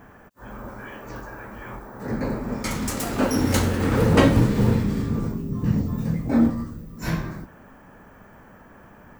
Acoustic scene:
elevator